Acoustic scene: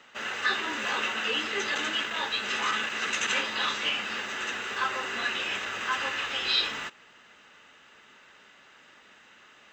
bus